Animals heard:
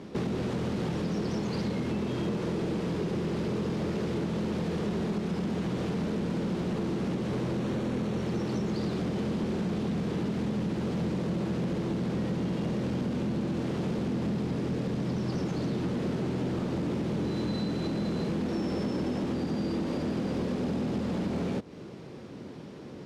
American Crow, Dark-eyed Junco, Hermit Thrush, Magnolia Warbler, White-throated Sparrow